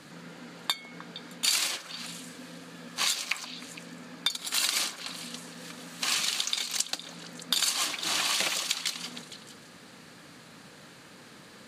breaking up, scooping, and dropping lots of ice in a big ice machine
Recorded at a coffee shop in Louisville, CO with an iPhone 5 (as a voice memo), edited in Audacity